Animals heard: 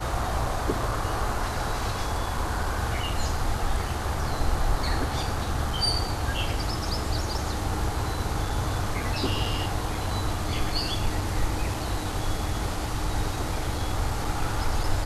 Gray Catbird, Red-winged Blackbird, Yellow Warbler